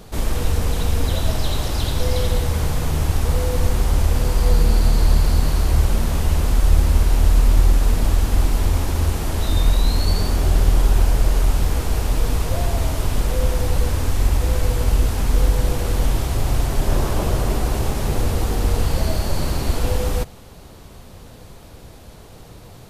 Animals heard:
Eastern Wood pewee, Mourning Dove, Ovenbird, Pine Warbler